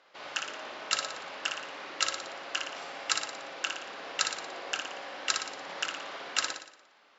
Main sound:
valve